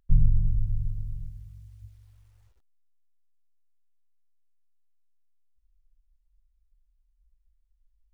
Very bass single beat
bass, beat